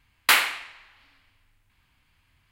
Clap at Two Church 2
Clapping in echoey spots to map the reverb. This means you can use it make your own convolution reverbs
spaces, room, convolution-reverb, impulse-response, bang, reflections, clap, reverb